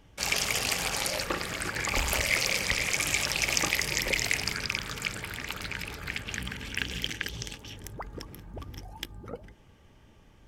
Pouring water into electric teapot